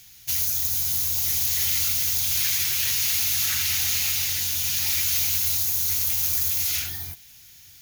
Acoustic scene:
restroom